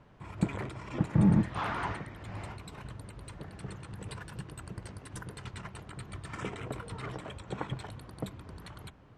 Bat chirp (close-up)
Bat stuck in a heating duct. Recorded with an iPhone 5s a couple of inches away. (The bat eventually got unstuck and flew out unharmed.)
bats, close, squeak